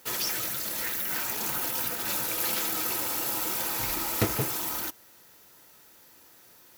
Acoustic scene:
kitchen